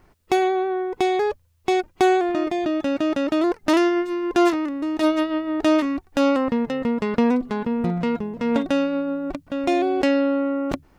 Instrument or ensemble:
acoustic guitar